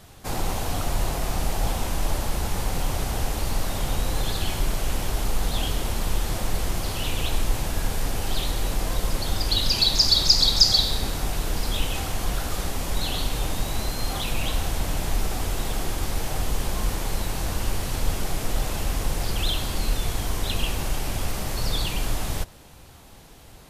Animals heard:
Eastern Wood pewee, Ovenbird, Red-eyed Vireo